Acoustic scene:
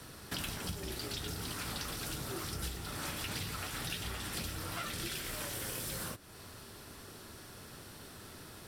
kitchen